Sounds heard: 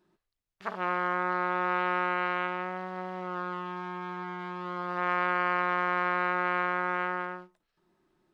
trumpet, brass instrument, musical instrument, music